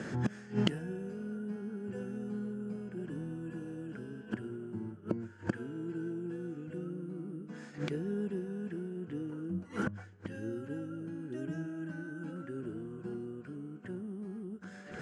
The Doo Doo Song
A silly piece of music. No vocals, just "doo doo". No, not that kind of doo doo...